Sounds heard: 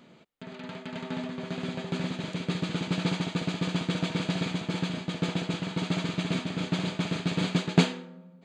snare drum, drum, percussion, musical instrument, music